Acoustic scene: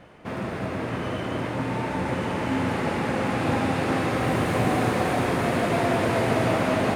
subway station